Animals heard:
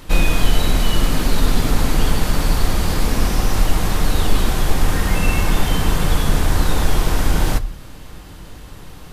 Blue-headed Vireo, Hermit Thrush, Northern Parula, Red-winged Blackbird